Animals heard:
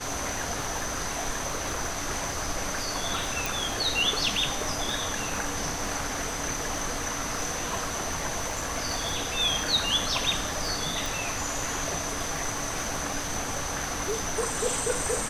Lesson's Motmot, Rufous-breasted Wren